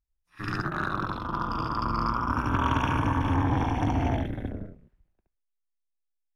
Massive growl
Recorded myself with a Zoom H4N imitating a giant monster. Processed in Ableton Live 9 with Warping, Frequency shifter, multi band compression and eq.
Growl, Snarl